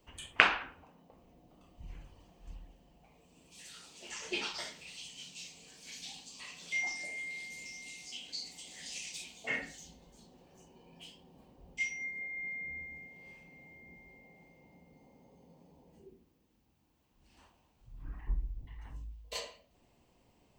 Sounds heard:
light switch, phone ringing, running water, toilet flushing, window open close